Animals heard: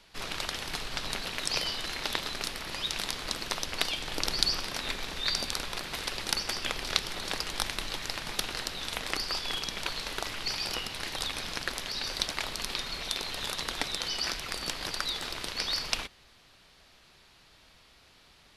Hawaii Akepa, Iiwi